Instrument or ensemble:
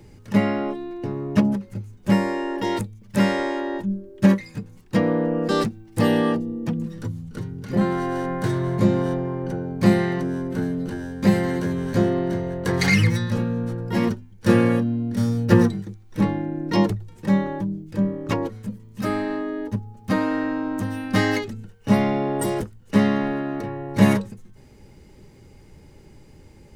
acoustic guitar